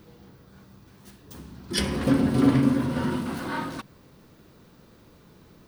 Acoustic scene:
elevator